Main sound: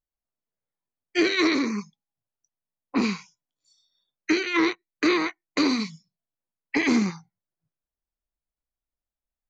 throat clearing